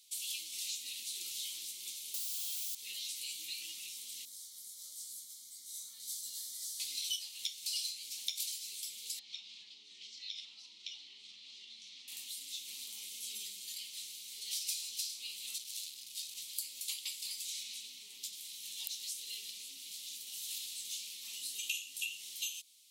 cafe 20150326 edit
Recorded in a café in North Ayrshire Scotland, using an iPhone6 and the Recorder pro app. Used the microphone on the iPhone6.
caf, chat, crockery, cutlery, dishes, eating, people, phone, restaurant, staff, talking